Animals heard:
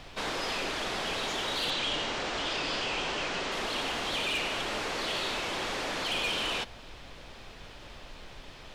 Black-throated Green Warbler, Red-eyed Vireo